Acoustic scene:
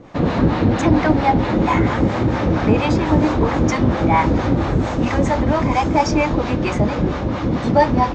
subway